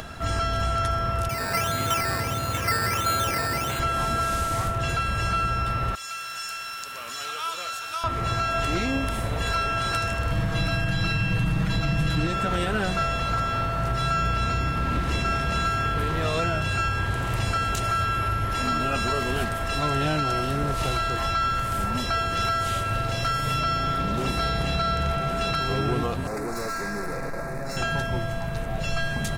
Paisaje sonoro Grupo 2
The soundscape is the result of the sum of different sound effects recorded at the port, edited and processed with Logic.
boat, conversations, hammer, motor, water